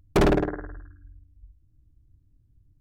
Hits from a contact mic instrument with 2 rubber bands and 2 springs.